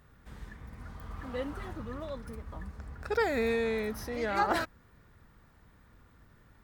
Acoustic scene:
car